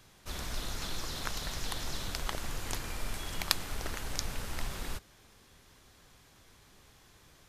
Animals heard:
Hermit Thrush, Ovenbird